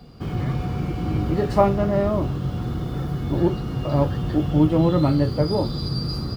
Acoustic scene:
subway